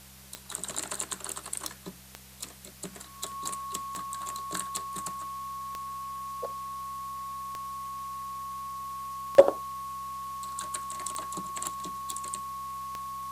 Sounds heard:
cutlery dishes, keyboard typing, phone ringing